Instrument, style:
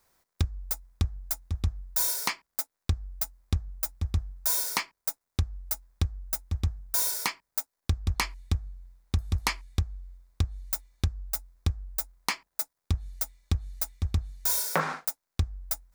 drum kit, funk